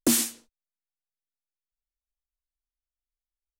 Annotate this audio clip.
Dubstep Snare 4
A lighter dubstep snare that has a nice sized trail to it.
processed, punchy, hop, glitch, hard, heavy, Dubstep, dnb, hip, FL-Studio, skrillex, drum-and-bass, pitched, snare, adriak